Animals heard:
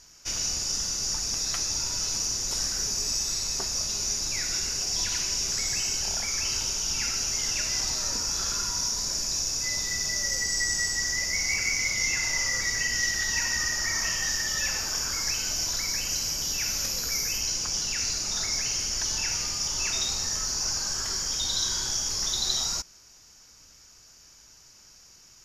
Buff-breasted Wren, Gilded Barbet, Mealy Parrot, Pale-vented Pigeon, Rufous-fronted Antthrush, White-flanked Antwren